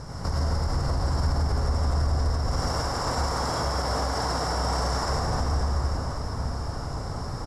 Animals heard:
Black-capped Chickadee